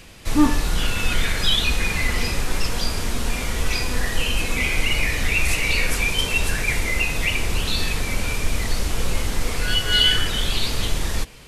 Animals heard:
Iiwi, Red-billed Leiothrix